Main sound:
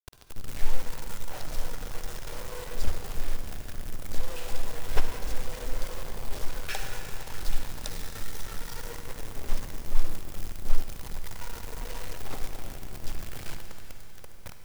mosquito